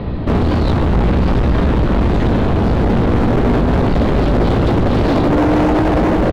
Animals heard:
Great Kiskadee